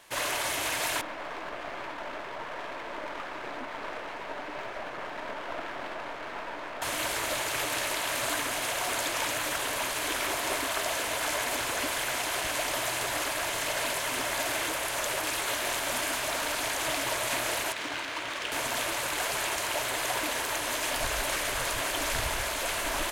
EXT small stream 3POV MS
Quad recording. Back MS from Zoom H2. 3 different perspectives of a small stream running. near dusk. 3 POVs are medium, close under wooden footbridge, closeup on water.
flowing, water, creek, stream, brook